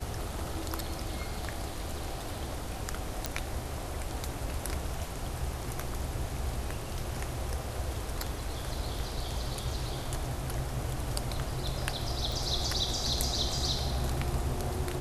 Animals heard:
Ovenbird